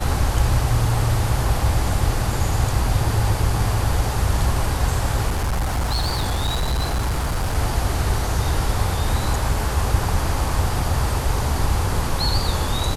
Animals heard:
Eastern Wood-Pewee